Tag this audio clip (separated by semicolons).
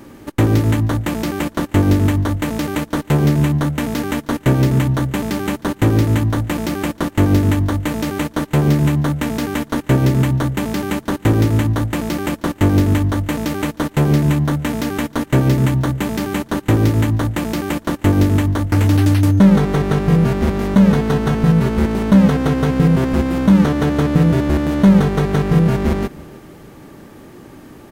game; music; 8bit; chiptune; melody; retro; rhythmic; soundtrack; atmosphere; electronic; background; loop